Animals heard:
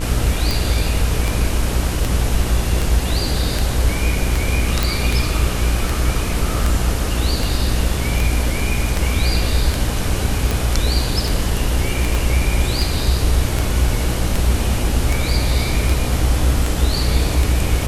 Eastern Phoebe, Northern Waterthrush, Tufted Titmouse